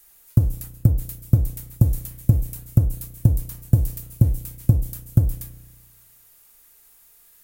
Drum Beat created & programed by me and slightly processed.Created with analog drum synthesizers with Buzz.